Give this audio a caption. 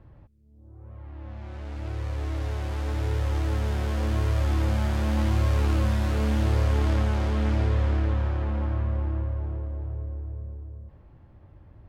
c#aflat-PulseLongADSR
Pulse/Swell made with Juno-60 Syntehsizer